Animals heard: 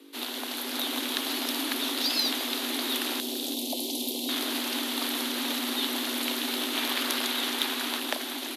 Hawaii Amakihi